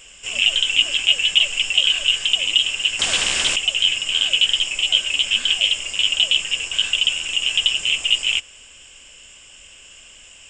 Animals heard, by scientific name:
Leptodactylus latrans, Physalaemus cuvieri, Sphaenorhynchus surdus